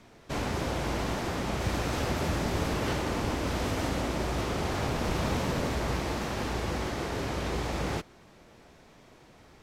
waves beach medium5 from balcony or heavy tropical storm
waves beach medium from balcony or heavy tropical storm
medium, storm, tropical, balcony, beach, waves